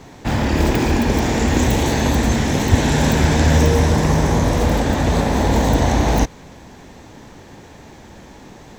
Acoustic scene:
street